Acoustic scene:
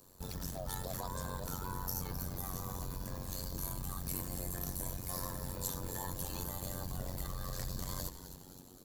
car